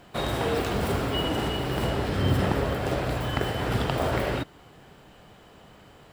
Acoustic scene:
subway station